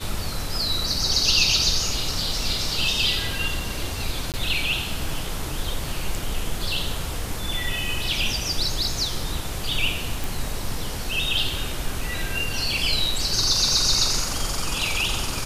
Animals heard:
American Robin, Black-throated Blue Warbler, Chestnut-sided Warbler, Ovenbird, Red Squirrel, Red-eyed Vireo, Rose-breasted Grosbeak, Wood Thrush